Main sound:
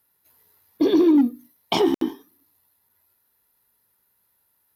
throat clearing